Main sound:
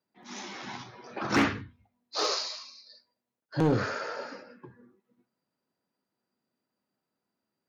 sigh